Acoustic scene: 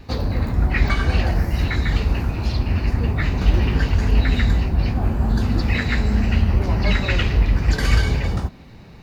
park